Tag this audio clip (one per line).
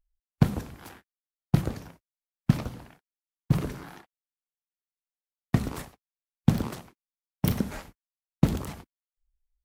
boot
boots
clean
dr05
feet
field
floor
foot
footstep
ground
interior
recording
run
tascam
tile
tiles
walk
walking